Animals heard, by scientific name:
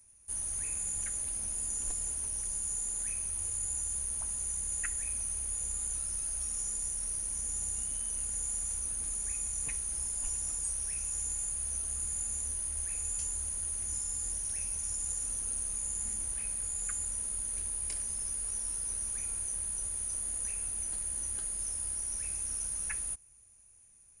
Leptodactylus podicipinus